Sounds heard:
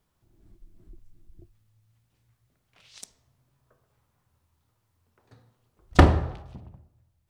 slam, door, domestic sounds and home sounds